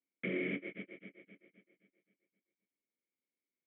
Heavily processed noise